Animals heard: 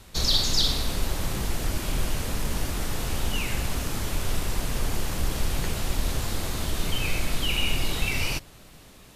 American Robin, Black-throated Blue Warbler, Ovenbird, Veery